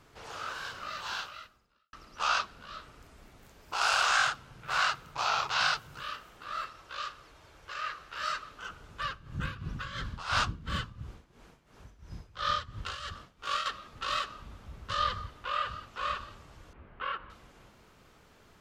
Zoom H6 shotgun recording on ravens squawking by a creek in rural Manitoba.